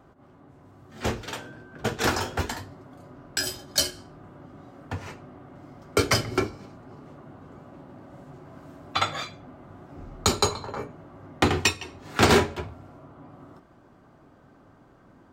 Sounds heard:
cutlery dishes, wardrobe drawer open close